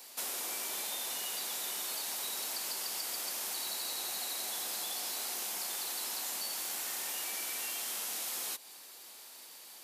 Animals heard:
Black-throated Blue Warbler, Hermit Thrush, Ovenbird, Winter Wren